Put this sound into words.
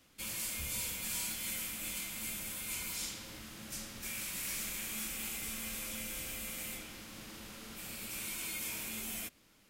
metro under construction
recorded at sant antoni metro station in barcelona with an edirol at 16 bits.